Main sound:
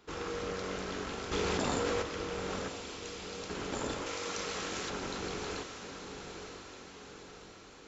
pump